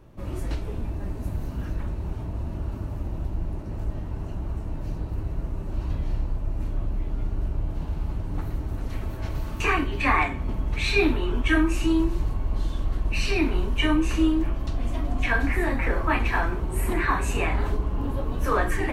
Guangdong/Shenzhen Subway
This was recorded inside a subway car when I was taking a ride in Shenzhen, China. This was recorded on 2/1/2018.
China, City, Shenzhen, Subway, Transportation, Travel